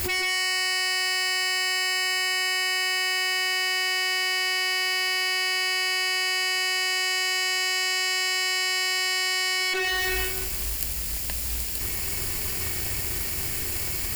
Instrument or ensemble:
accordion